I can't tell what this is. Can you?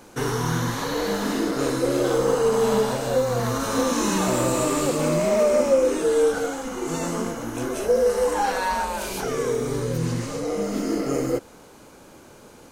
Zombie ambient (background) for a living dead film.
;D